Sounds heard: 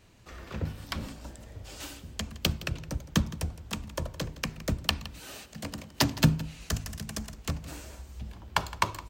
keyboard typing